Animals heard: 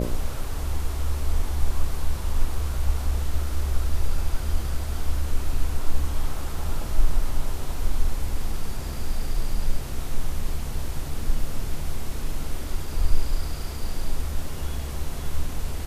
Dark-eyed Junco, Hermit Thrush